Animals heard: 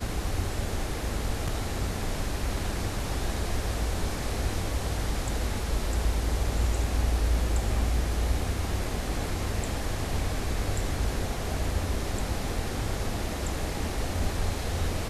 unidentified bird